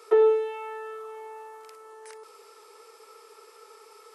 piano note regular A
a, piano, regular